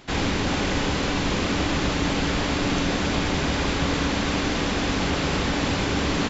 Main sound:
pump